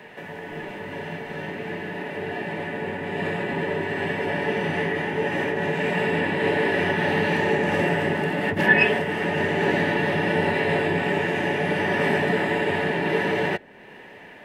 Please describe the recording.
cello played with the bow on the bridge and with muted strings (by the left hand) / variations in bow pressure and partials of the strings (sul ponticello) / crackling rosin / recorded at very close distance with Zoom H4N build in microphones
bow, bridge, cello, noise, alternative